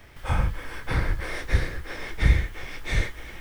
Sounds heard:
breathing, respiratory sounds